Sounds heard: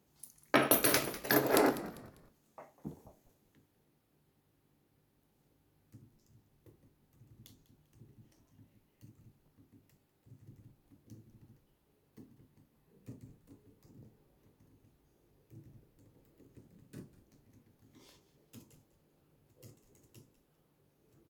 keyboard typing, keychain